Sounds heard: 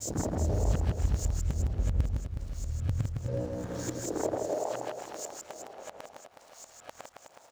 drum kit, percussion, musical instrument, music